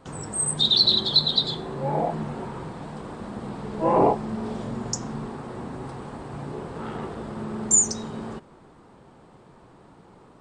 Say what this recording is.
sounds of animals on a garden at the country